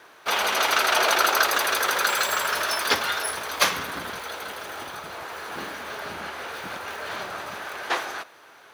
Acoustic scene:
residential area